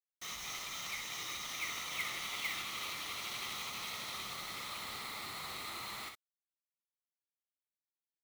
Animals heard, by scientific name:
Neotibicen tibicen